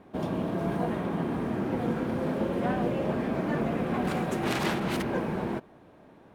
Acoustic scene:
subway